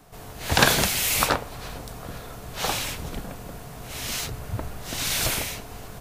fh Paper Swipe 01 01
swiping paper over table surface